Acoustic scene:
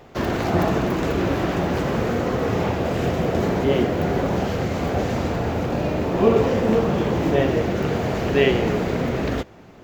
crowded indoor